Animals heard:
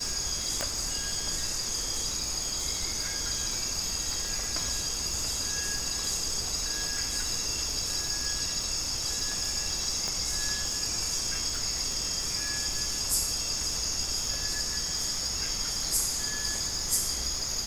Hauxwell's Thrush, Little Tinamou